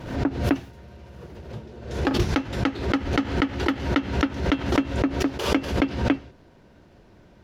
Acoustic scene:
kitchen